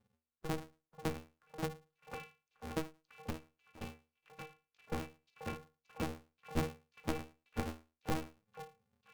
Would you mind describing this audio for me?
Stone Steps
The sound of walking on a concrete body. Enjoy!
ground, concrete, stone, walking, feet, steps, footsteps, walk